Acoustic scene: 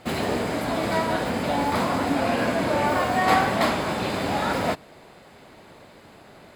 crowded indoor